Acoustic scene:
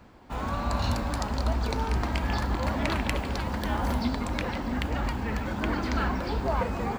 park